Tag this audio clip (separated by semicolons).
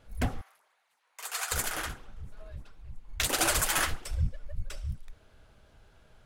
fence; keys; laser; percussion; shoot